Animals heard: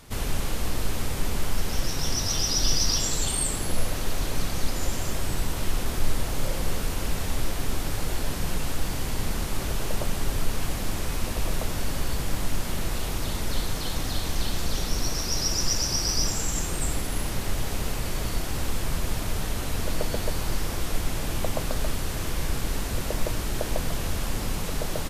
Blackburnian Warbler, Ovenbird, Yellow-bellied Sapsucker